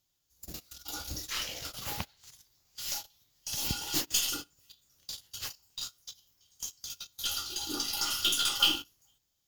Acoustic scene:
restroom